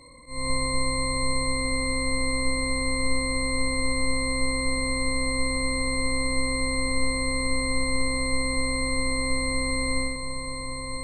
Sine Waves - Only C Notes
This sound consists of sine waves only playing the musical note C, each for a total of 10 seconds.
You can still use this sound!
MIDI, sine-wave, notes, Mellyloon, tone, C